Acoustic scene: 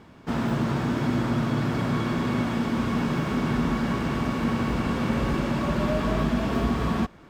subway station